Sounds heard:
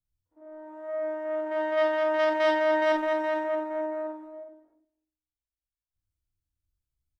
brass instrument, musical instrument, music